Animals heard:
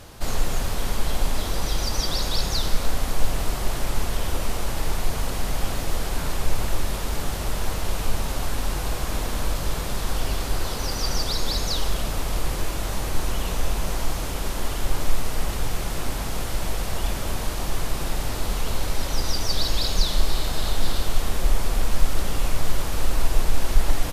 Black-and-white Warbler, Chestnut-sided Warbler, Ovenbird